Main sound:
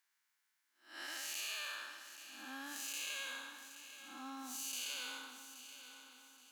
sneeze